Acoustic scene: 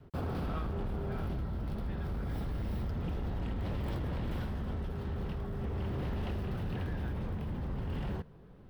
bus